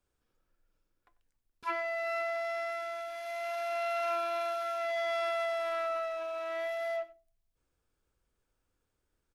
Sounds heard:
wind instrument and woodwind instrument, musical instrument, music